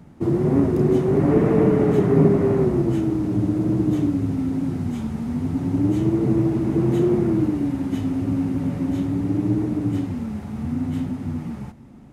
Wind in doorway
I used my ipad (gen 6) to record these eerie sounds at the front doorway. You may hear a clock in the background. Enjoy!
Wind, Weather, Windy